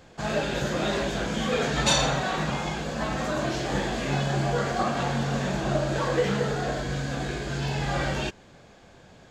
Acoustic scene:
crowded indoor